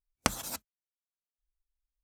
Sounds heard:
writing, domestic sounds and home sounds